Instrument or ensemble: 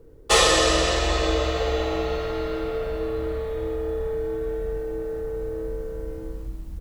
clash cymbals